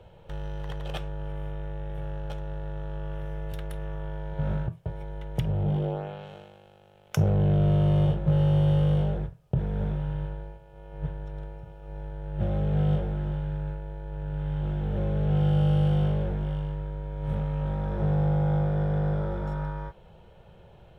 You can get some surprisingly cool sounds just from touching a stereo minijack with your fingers. It was hooked up to an amplifier, and the output from the speakers was recorded on my minidisc with a small mic. This is a long sample but there is a lot of variation in the sounds, have a look around. Mono.